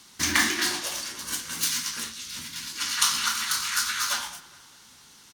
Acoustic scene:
restroom